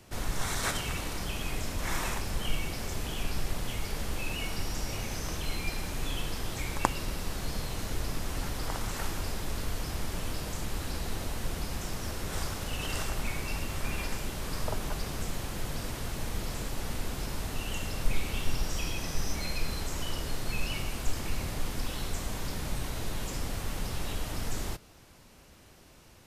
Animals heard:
American Robin, Black-throated Green Warbler